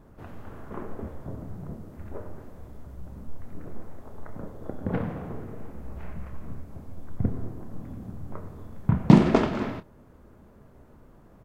New Year firecrackers 1
New year firecrackers, ambience record, first minutes 01/01/2019 MX
explosion, fireworks, firecrackers, boom, new-year